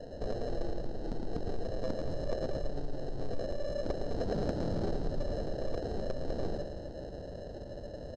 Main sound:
mosquito